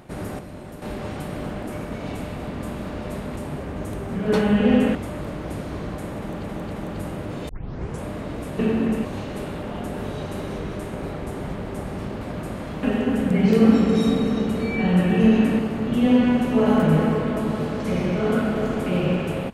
Shops at the Train Station
People buying in the shops in the train station
people, shopping, shop, station, store